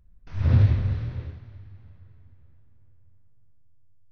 Basic Fire whoosh
It's a bamboo stick swinging, which I layered and toyed with to get the results here.
For those curious, here are the steps.
* I took the file into Reaper, and slowed the file's playback rate to 31% of the original.
* I then duplicated the file three times, for a total of 4 tracks.
* TRACK 1 (lowish gas-burner sound):
- Reverb (drum-room impulse response, a medium-sounding reverb with a slight deadness to it. In free impulse loader Reverberate LE, stretched impulse to 150% and set attack time to 0.218s).
- EQ (-8db bandpass near 200hz, rising back to 0 by the 1K mark. Low-pass applied at 5.8khz).
* TRACK 2 (lowest of sounds, like a bassy gas-burner):
- Chorus effect. That's it. (Specifically Acon Digital Multiply, a free plugin, set to the "romantic" preset).
* TRACK 3 (not as low as track 2, but closer to track 2 than 1)
- Reverb (a large hall impulse response. No adjustments, ie. no increased attack or stretching like for Track 1.)
basic, burning, fire, flame, flames, flamethrower, magic, whoose